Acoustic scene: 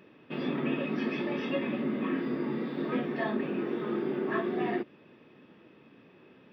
subway